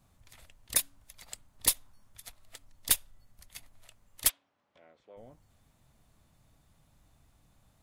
nailgun firing without nails.